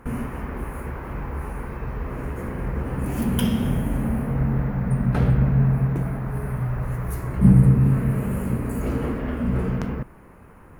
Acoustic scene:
elevator